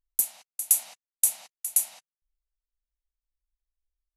hi hat loop
hat, hi, loop